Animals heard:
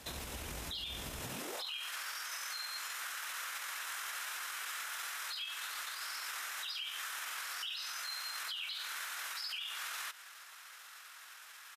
Black-throated Blue Warbler, Black-throated Green Warbler, Red-eyed Vireo